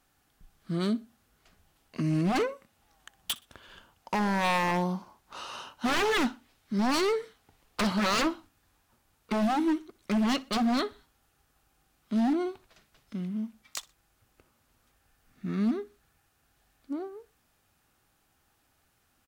voice of user AS092866